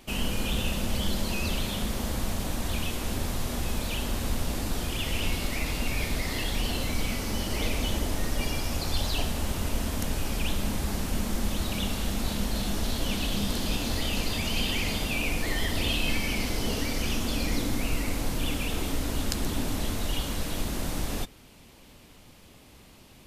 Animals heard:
Black-throated Blue Warbler, Chestnut-sided Warbler, Ovenbird, Red-eyed Vireo, Rose-breasted Grosbeak, Scarlet Tanager, Wood Thrush